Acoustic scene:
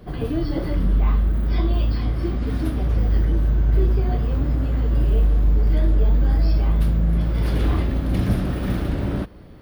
bus